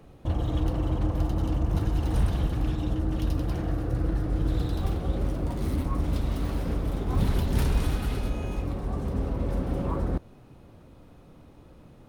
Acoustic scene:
bus